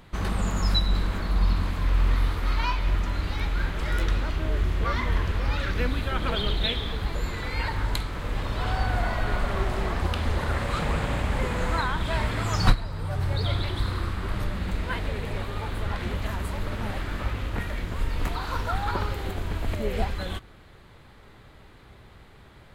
Highbury and Islington - Playground + Birds